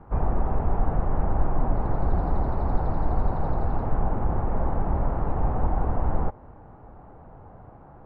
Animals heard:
Dark-eyed Junco